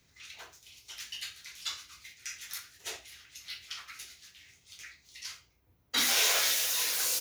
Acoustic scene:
restroom